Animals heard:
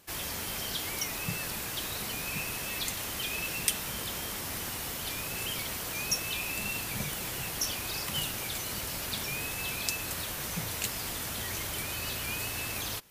Blue-naped Mousebird